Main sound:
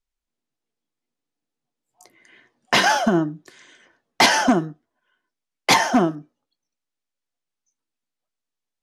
cough